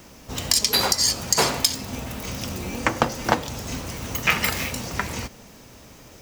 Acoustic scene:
restaurant